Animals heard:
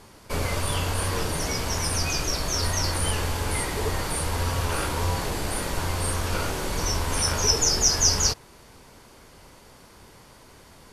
Slate-throated Redstart, Yellow-backed Oriole